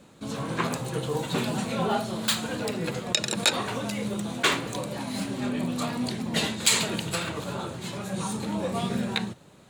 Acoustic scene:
restaurant